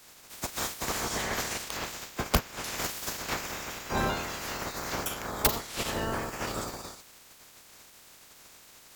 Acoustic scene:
elevator